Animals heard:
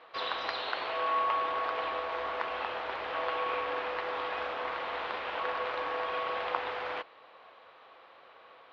Eastern Wood pewee, Ovenbird